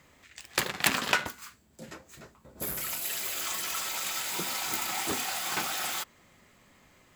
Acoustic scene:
kitchen